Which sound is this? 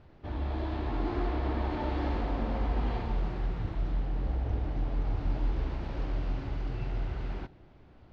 The sound of a bunch of cars and trucks driving by on a busy street. A door opens periodically nearby. Extremely loopable. (Sorry about that, by the way. I had to disguise it with a car-door opening. you can work on that if you want to.)
field-recording, automobiles, horseless-carridges, loop, cars, trucks, noise